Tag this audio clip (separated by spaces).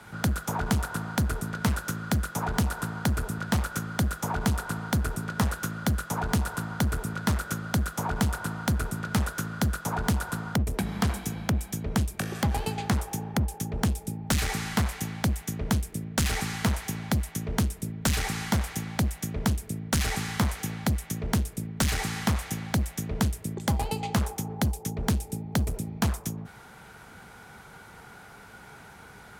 Clap Dance Drum EDM Electro FX HiHat House Loop Minimal Percussion Techno